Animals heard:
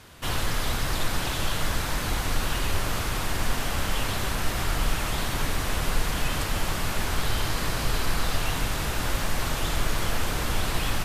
Red-eyed Vireo